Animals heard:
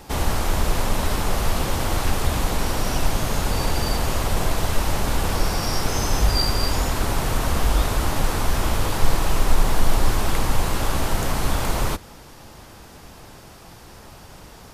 Black-throated Green Warbler